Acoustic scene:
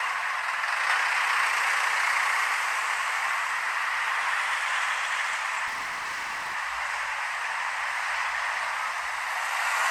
street